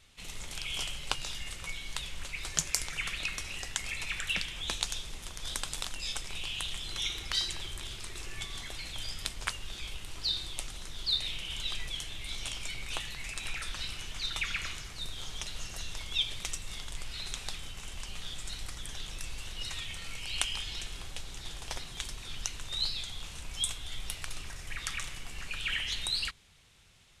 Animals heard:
Apapane